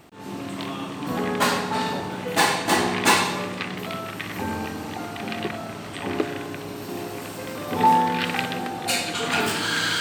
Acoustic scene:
cafe